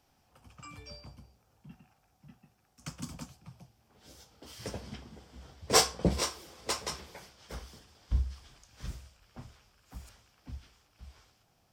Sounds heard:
footsteps, keyboard typing, phone ringing